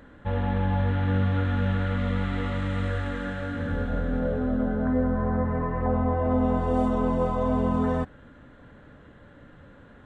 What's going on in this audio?
relaxation music #42
Relaxation Music for multiple purposes created by using a synthesizer and recorded with Magix studio.
relaxing, meditation, relaxation, meditative